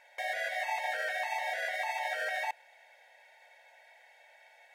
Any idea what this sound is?
FL studio 12
VSTI: 3x Osc-Loop1
Tone: G#6+F#6+G#6+B6
Tempo: 100
Soundgoodizer: D
Stereo Shaper: Stereoize
FL Flangus: Modulation
FL Filter:Tiny Speakers